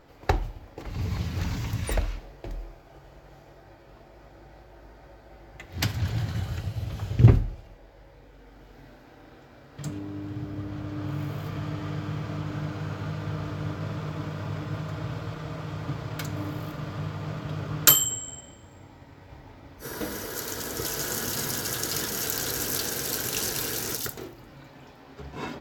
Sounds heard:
cutlery dishes, footsteps, microwave, running water, wardrobe drawer open close